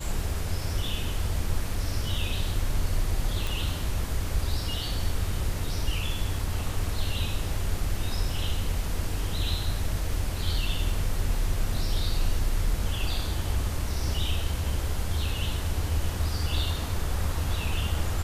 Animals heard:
Black-and-white Warbler, Red-eyed Vireo